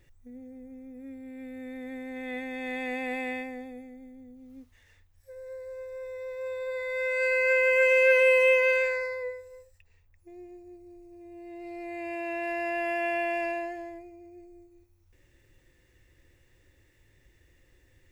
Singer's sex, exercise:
male, long tones